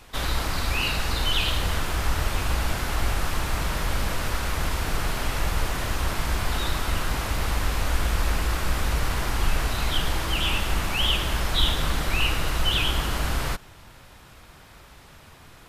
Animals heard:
Blue-headed Vireo, Ovenbird, Scarlet Tanager